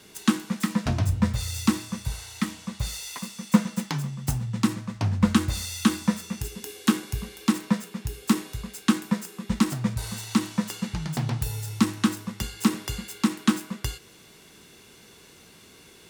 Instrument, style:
drum kit, latin